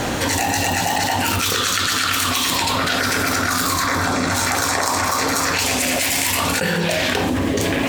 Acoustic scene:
restroom